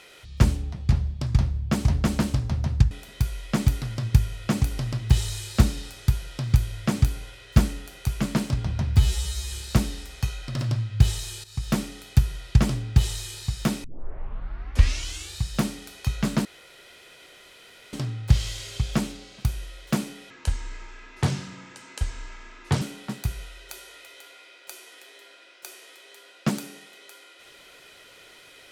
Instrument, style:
drum kit, jazz